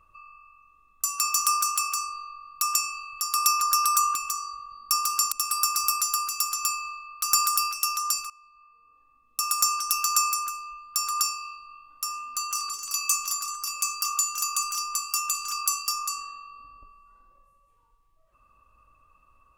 Cow Goat Bell Vaca Carneiro Sino Polaco Bells
Sino, Cow, Carneiro, Bell, Goat, Vaca, Bells, Polaco